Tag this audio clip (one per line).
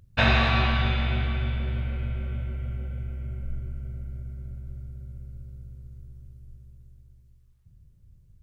beat
bell
bowed
china
crash
cymbal
cymbals
drum
meinl
metal
one-shot
percussion
ride
sabian
sample
sound
special
splash
zildjian